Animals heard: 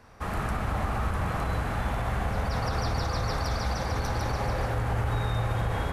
Black-capped Chickadee, Swamp Sparrow